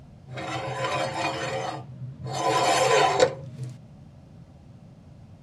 Brushing Against Metal
brush, impact, steel, blade, percussion, clank, ting, scabbard, metal, ring, bell, sharpen, shing, sharp, knife, scrape, metallic, hit, clang, sword